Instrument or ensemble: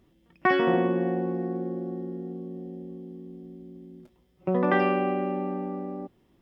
electric guitar